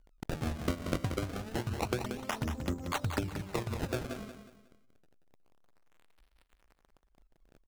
I used a blues base to do this loop, I highly recommend to change the bpm's to achieve a better result
If you use this piece I'd love to see your work!